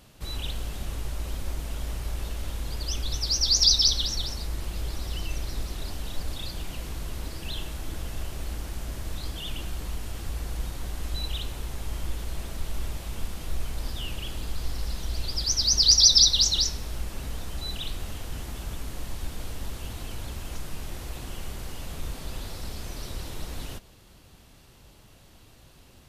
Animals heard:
Chestnut-sided Warbler, Magnolia Warbler, Mourning Warbler, Northern Parula, Red-eyed Vireo